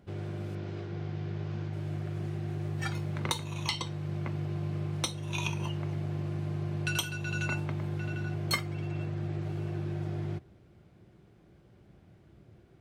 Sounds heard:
cutlery dishes, microwave, phone ringing